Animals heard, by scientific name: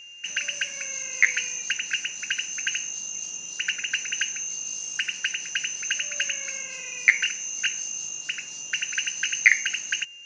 Leptodactylus podicipinus, Physalaemus albonotatus, Pithecopus azureus